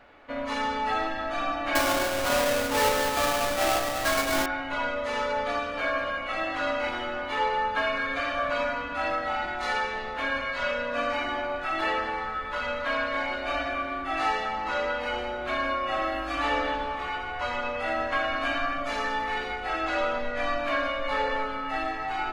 Church Bells
Bell ringers practising in Marsden, West Yorkshire. Untreated audio. A long silence has been recorded after the bells stop to enable noise removal. There is a some barely audible, infrequent, traffic noise and there are a few barely audible footsteps.
Recorded on a Roland R05 with Wolf Windshield.
Bell-ringing, Church-Bells, Church, Marsden, Bells, West-Yorkshire